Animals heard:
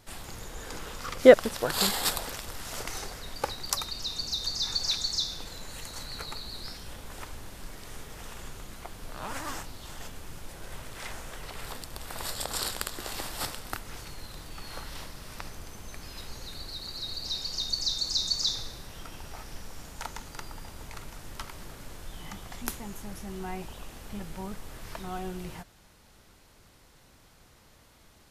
Black-capped Chickadee, Black-throated Blue Warbler, Black-throated Green Warbler, Ovenbird